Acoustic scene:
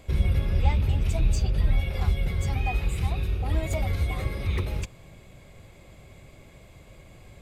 car